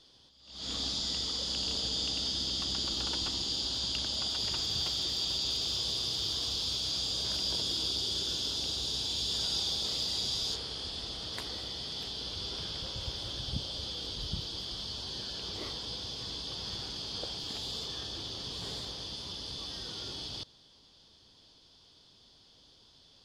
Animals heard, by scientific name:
Psaltoda plaga